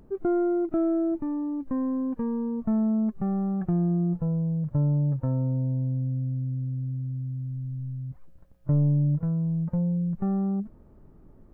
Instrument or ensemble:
electric guitar